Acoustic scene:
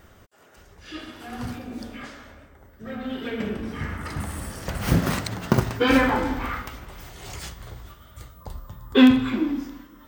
elevator